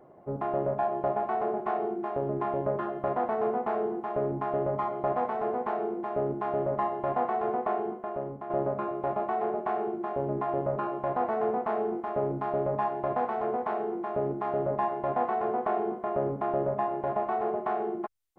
the bleeps
Loop phrase made with Korg Triton patch.